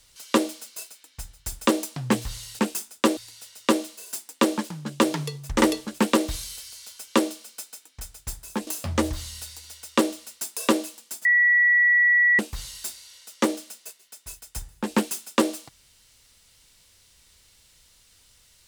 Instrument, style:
drum kit, rock